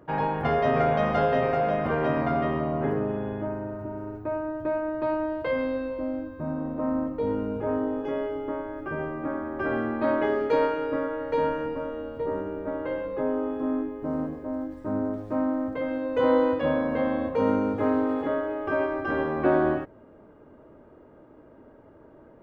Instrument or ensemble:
solo piano